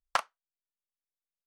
Some simple claps I recorded with an SM7B. Raw and fairly unedited. (Some gain compression used to boost the low-mid frequencies.)Great for layering on top of each other! -EG